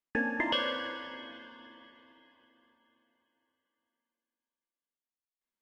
I made these sounds in the freeware midi composing studio nanostudio you should try nanostudio and i used ocenaudio for additional editing also freeware
intros, application, intro, bleep, desktop, effect, event, clicks, blip, sfx, sound, game, click, startup, bootup